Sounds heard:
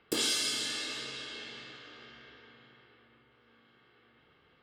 crash cymbal, cymbal, percussion, musical instrument, music